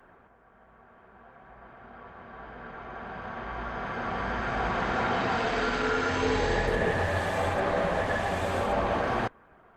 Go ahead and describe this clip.
Layer of sample in reverse mod